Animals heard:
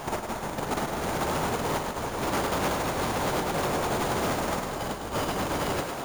Red-winged Blackbird